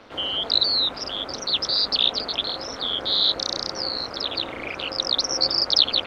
Eurasian Skylark, Alauda arvensis, singing high in the sky it's typical twittering song during spring. Marantz PMD671, Vivanco EM35 on parabolic shield.
skylark, Alauda-arvensis